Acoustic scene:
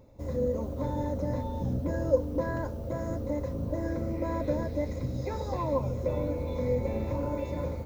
car